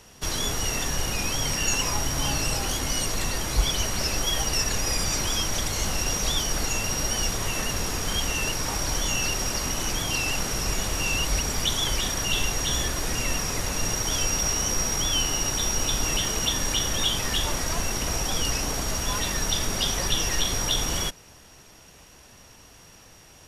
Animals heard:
Gray Apalis, Kikuyu White-eye